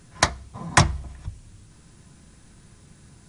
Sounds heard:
tick